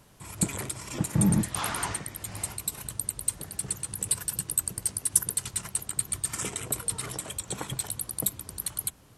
Bat chirp (close-up)
Bat stuck in a heating duct. Recorded with an iPhone 5s a couple of inches away. (The bat eventually got unstuck and flew out unharmed.)
bats, close, squeak